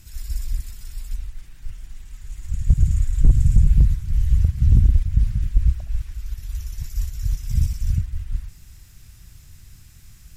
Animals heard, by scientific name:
Chorthippus biguttulus